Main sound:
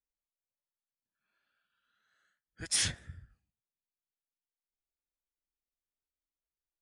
sneeze